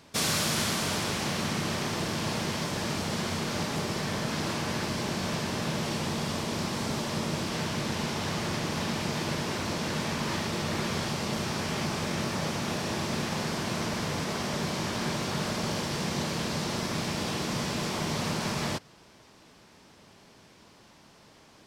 noisy industrial factory ambience2 with releases
ambience, factory, industrial, noisy, releases